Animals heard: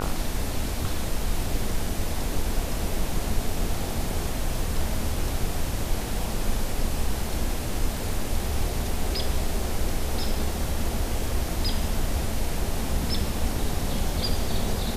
Hairy Woodpecker, Ovenbird